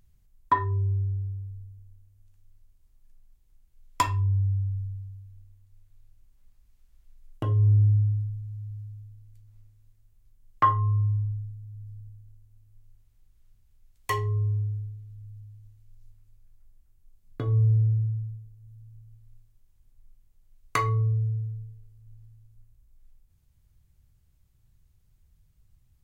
Bass Marima Hits
Bass Marimba hits, from low to high. Soft mallet, fingered and hard mallet hit for each pitch
bass-marimba, marimba-hits, percussion